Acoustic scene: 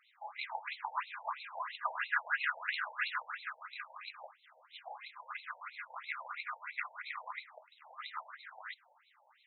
restroom